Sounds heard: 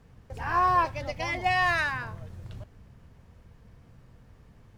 male speech and man speaking, yell, shout, speech, human voice